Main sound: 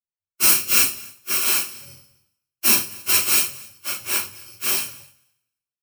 sniff